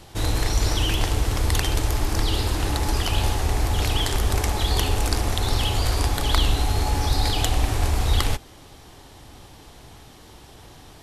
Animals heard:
Eastern Wood-Pewee, Red-eyed Vireo